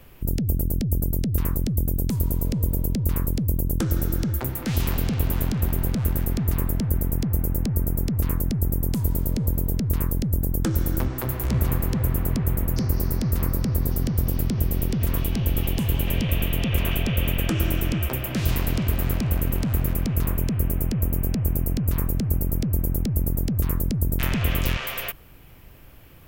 PSYTRANCE loop by kris klavenes
club, PSYTRANCE, trance